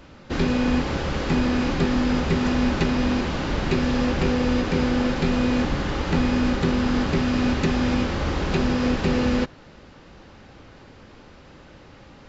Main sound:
slide rail